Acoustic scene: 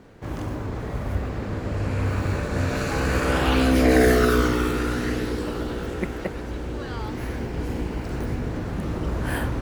street